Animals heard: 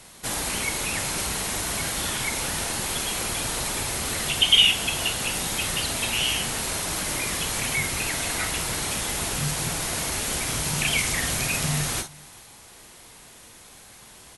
Little Bee-eater